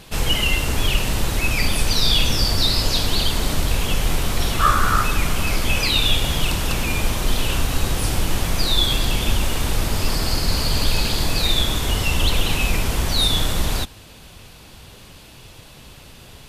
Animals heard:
American Crow, American Robin, Louisiana Waterthrush, Pine Warbler, Red-winged Blackbird, Tufted Titmouse